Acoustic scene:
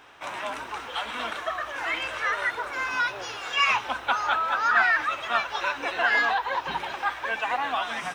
park